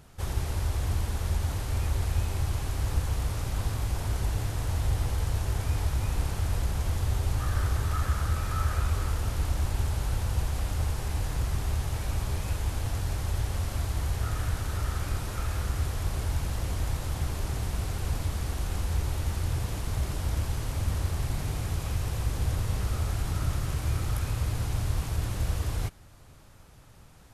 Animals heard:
American Crow